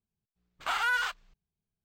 shocked duck
quack, shocked